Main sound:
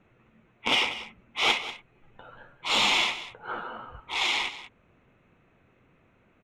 sniff